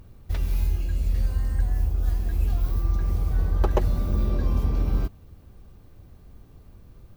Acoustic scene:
car